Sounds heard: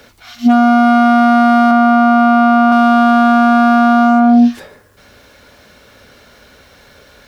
wind instrument and woodwind instrument, musical instrument, music